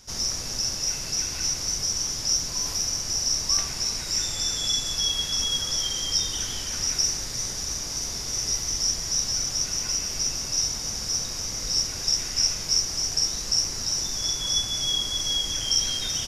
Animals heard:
Amazonian Grosbeak, Black-faced Antthrush, Buff-breasted Wren, Screaming Piha